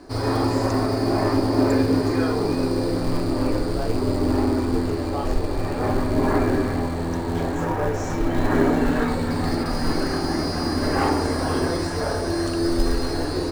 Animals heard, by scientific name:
Neocicada hieroglyphica